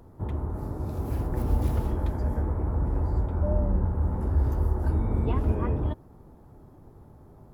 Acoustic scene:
car